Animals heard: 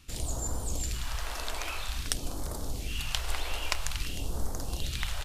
American Robin, Blackburnian Warbler, Great Crested Flycatcher, Red-eyed Vireo